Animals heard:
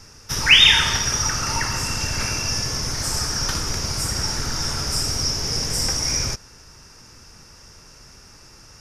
Black-faced Antthrush, Screaming Piha, Thrush-like Wren